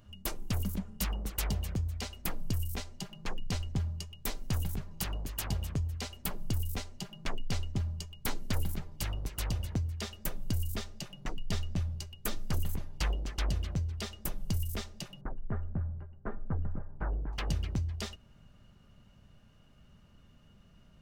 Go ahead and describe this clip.
Drum loop and hit Fx.
Edited in Ableton live,Silenth1 Synth.
dub-step, fx, bounce, techno, Drum, electro, hit, rave, house, loop, dance, minimal, effect, club, glitch-hop